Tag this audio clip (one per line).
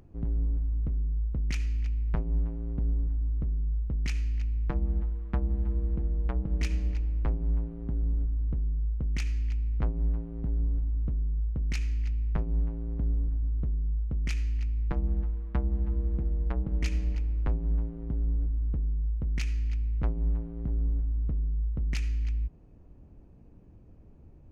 drums
original
Loud
dance
hiphop
beat
rap
music
hip
claps
track
trip
loop
synth
beats
hop
frankunjay
Bass